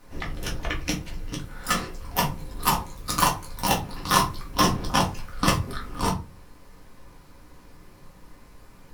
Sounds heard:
chewing and mastication